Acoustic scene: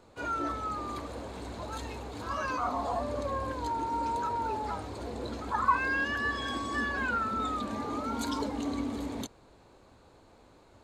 park